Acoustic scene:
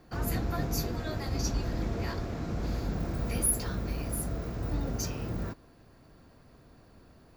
subway